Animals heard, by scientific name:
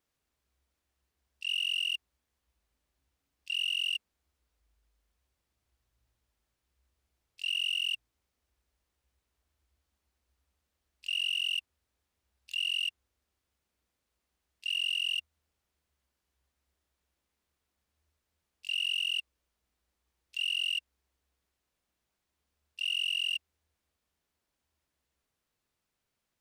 Oecanthus pellucens